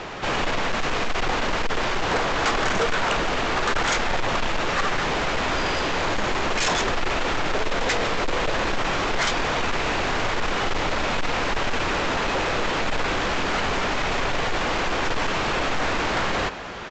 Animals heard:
Black-throated Green Warbler